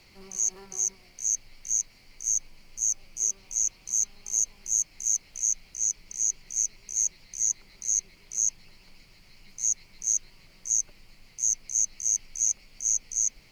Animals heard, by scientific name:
Eumodicogryllus bordigalensis